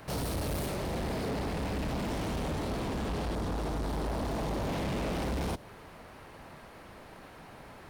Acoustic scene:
street